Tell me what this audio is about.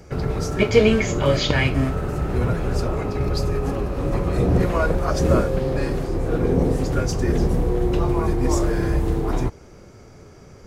Train ambience and people talking on S-Bahn ride from munich airport to central station.
Recorded with Zoom H1 and Rycote windscreen.
LoCut OFF, manual level
electric, electric-train, metro, people, rail-way, railway, riding